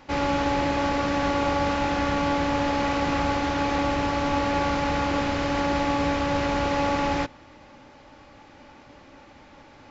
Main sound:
fan